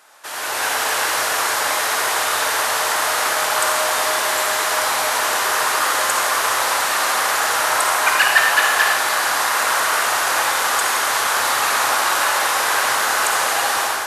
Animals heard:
American Robin